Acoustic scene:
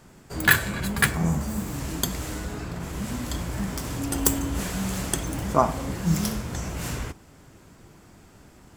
restaurant